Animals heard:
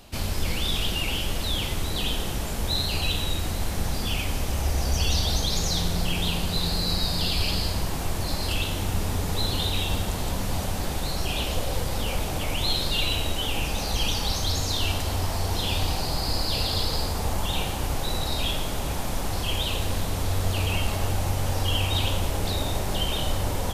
Chestnut-sided Warbler, Eastern Wood pewee, Pine Warbler, Red-eyed Vireo, Scarlet Tanager